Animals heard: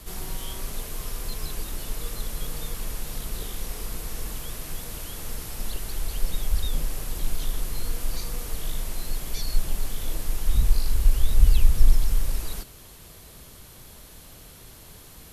Eurasian Skylark, Hawaii Amakihi